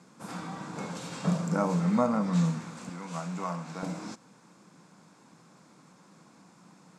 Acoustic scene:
restaurant